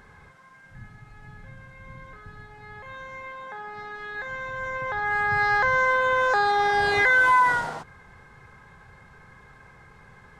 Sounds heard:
motor vehicle (road), siren, vehicle, alarm